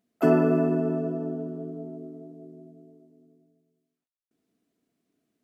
Chord Alert Notification
A pleasant but attention-grabbing sound, designed for use as an alert/notification noise or a sound effect.
For those of you who like the music theory side of things, this is an Em9sus4 chord - ambiguous modality